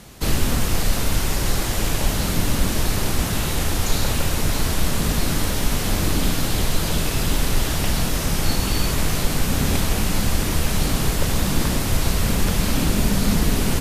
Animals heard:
Black-throated Green Warbler